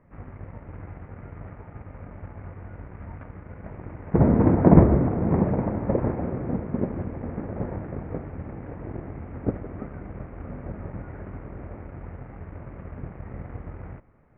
Rain and thunder in Beijing
Heavy rain and thunder, dripping sounds on AC-unit. Someone playing a flute in one of the other buildings in the distance.
Beijing, rain